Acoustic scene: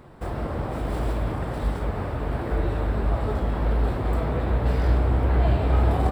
subway station